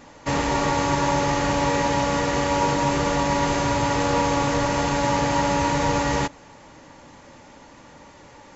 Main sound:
fan